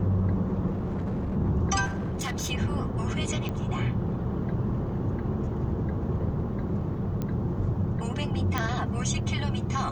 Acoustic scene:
car